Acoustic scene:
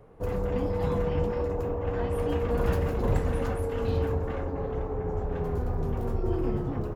bus